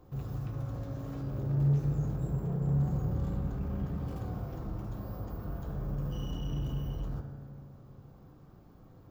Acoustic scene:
bus